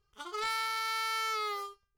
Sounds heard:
harmonica, musical instrument, music